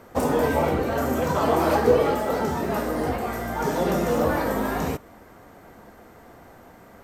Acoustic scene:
crowded indoor